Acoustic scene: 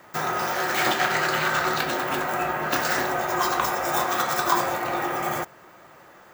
restroom